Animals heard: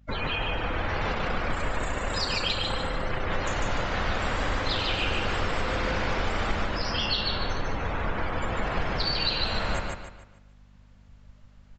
Blackburnian Warbler, Red-eyed Vireo